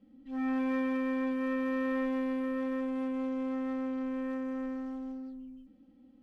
overall quality of single note - flute - C4
Part of the Good-sounds dataset of monophonic instrumental sounds.
instrument::flute
note::C
octave::4
midi note::48
good-sounds-id::81
good-sounds, flute, C4, multisample, single-note, neumann-U87